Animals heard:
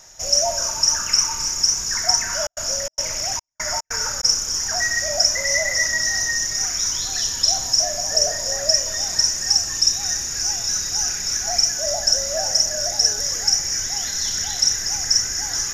Black-faced Antthrush, Black-fronted Nunbird, Black-tailed Trogon, Dusky-capped Greenlet, Plumbeous Pigeon, Thrush-like Wren, Wing-barred Piprites, Yellow-margined Flycatcher